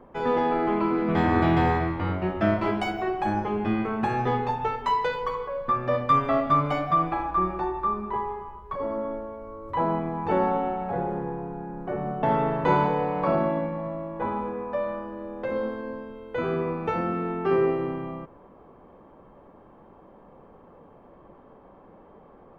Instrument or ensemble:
solo piano